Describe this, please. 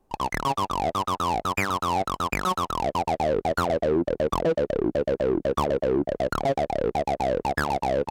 tb-03 120-40bpm random03
Sampled from my Roland tb-03. Created by using the randomize function and with the built-in distortion turned up. The tempo is lowered at the end.